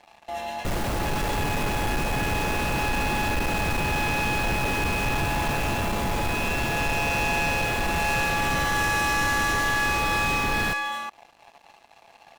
drone8 bowed cymbal2
Yet another sound of a bowed cymbal.
bowed, cymbal, drone, metal, squeak